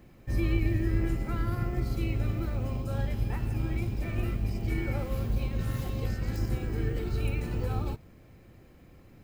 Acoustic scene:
car